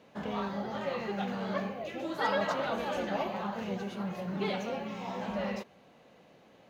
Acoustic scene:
crowded indoor